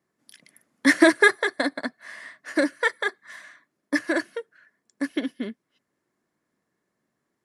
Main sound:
laughter